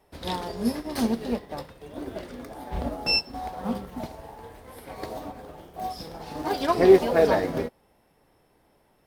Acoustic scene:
crowded indoor